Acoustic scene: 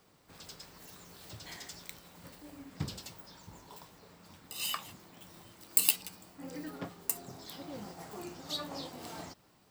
restaurant